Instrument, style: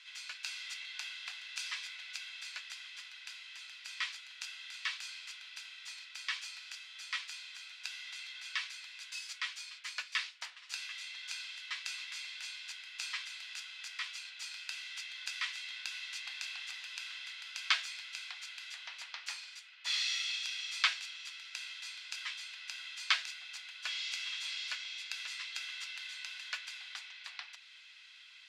drum kit, afrocuban